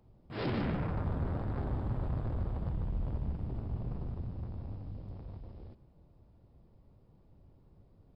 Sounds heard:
explosion